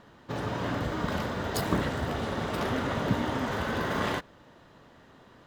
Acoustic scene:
street